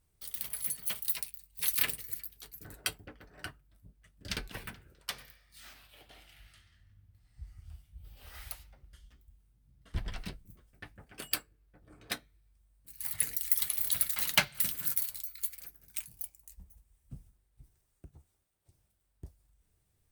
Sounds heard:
door open close, footsteps, keychain